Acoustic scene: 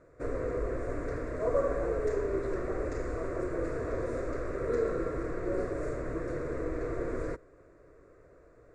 subway station